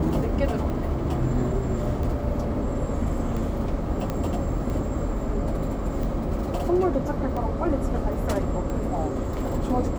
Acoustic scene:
bus